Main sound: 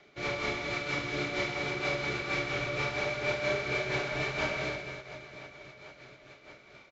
pump